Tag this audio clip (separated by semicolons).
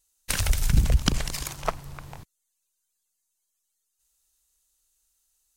break; pieces; soil